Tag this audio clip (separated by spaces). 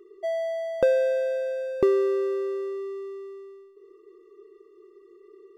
bell chime ding microphone pa ping ring